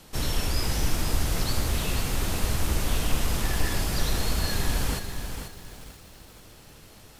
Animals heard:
Black-throated Green Warbler, Blue Jay, Red-eyed Vireo